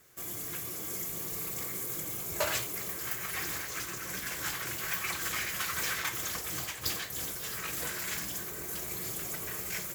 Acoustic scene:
kitchen